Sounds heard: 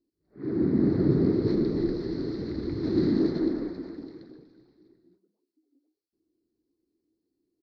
splash and splatter, liquid